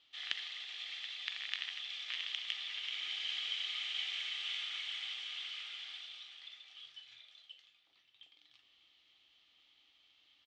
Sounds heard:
rattle (instrument), percussion, musical instrument, music